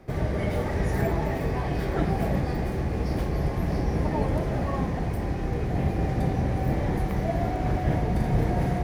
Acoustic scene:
subway